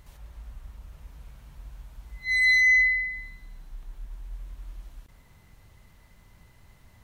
Gate Creak 3
The creaking of a gate at nighttime. Made using a gate. And fear.